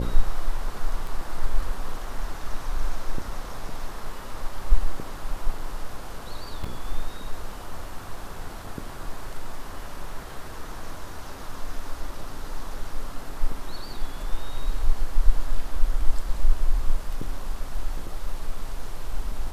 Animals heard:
Eastern Wood pewee